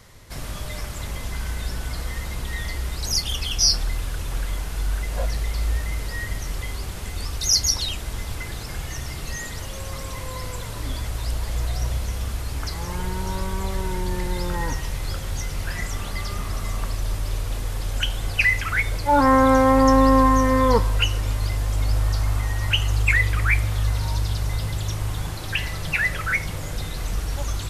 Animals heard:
Common Bulbul, Sulphur-breasted Bushshrike